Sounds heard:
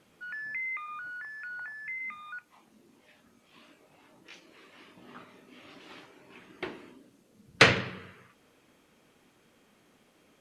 slam, door, domestic sounds and home sounds